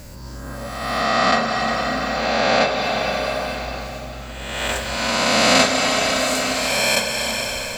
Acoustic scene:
kitchen